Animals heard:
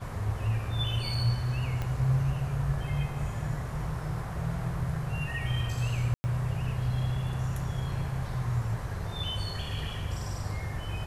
American Robin, Wood Thrush